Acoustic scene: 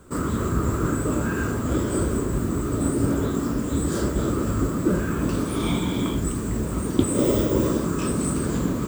park